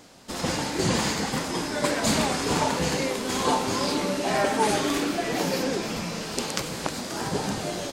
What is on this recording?
Work Ambience
The sounds of a job I had a few years back. You can hear the lighting fixtures buzz and overall walla. Some banging of totes and boxes, laughing voices, general warehouse standard.
Warning may be created with Passion. Produced in a facility exposing content to Love and Care.